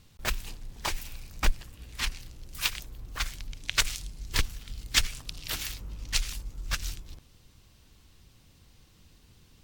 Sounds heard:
walk and footsteps